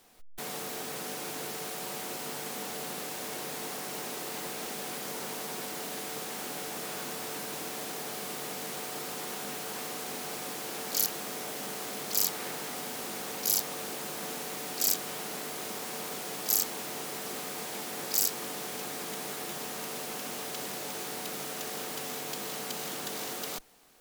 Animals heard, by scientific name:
Chorthippus brunneus